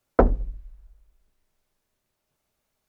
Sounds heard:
knock, door, domestic sounds and home sounds